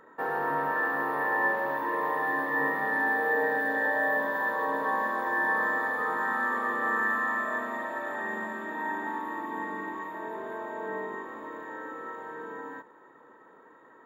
Magical Atmosphere (Ambient)
Magical Ambience created in Ableton with dreamy sustained E-Piano layers + lots of reverb and shimmer.
atmospheric, ambience, noise, white-noise, atmosphere, soundscape, ambient, magical, spell, enchanting